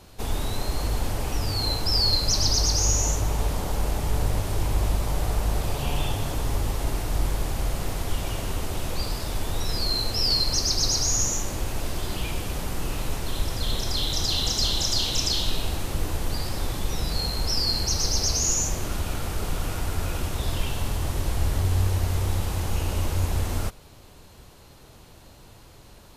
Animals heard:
Black-throated Blue Warbler, Eastern Wood pewee, Ovenbird, Red-eyed Vireo